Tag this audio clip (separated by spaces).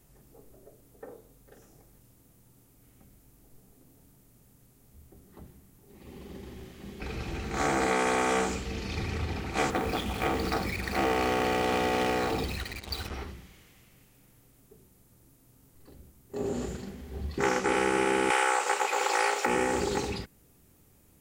handwerker bohrmaschiene drill craftsman hammer